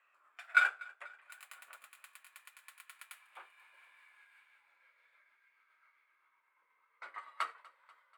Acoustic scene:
kitchen